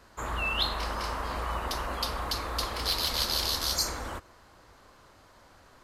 Binaural Nightingale
Nightingale singing recorded in western Finland. Distant traffic and other birds on the background. Gear: Sharp Minidisc, Soundman OKM binaural microphones.